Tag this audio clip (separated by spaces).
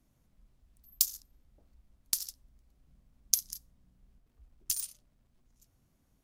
coins change pile hit coin penny dime